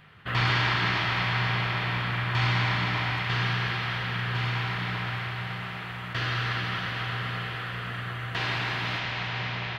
Suspense metallic sound
creepy, Suspense-metalic-sound, suspense, haunted, thrill, terror